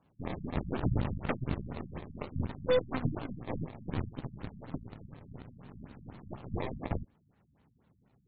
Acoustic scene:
bus